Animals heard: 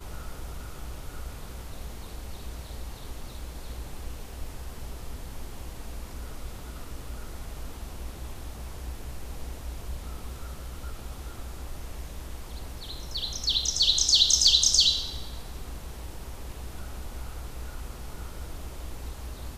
American Crow, Ovenbird